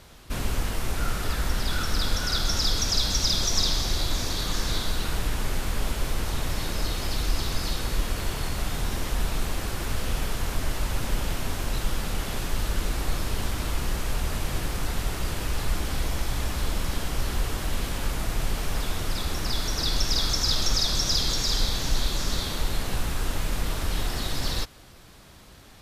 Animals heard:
American Crow, Black-throated Green Warbler, Ovenbird